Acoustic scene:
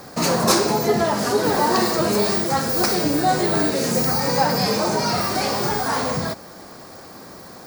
crowded indoor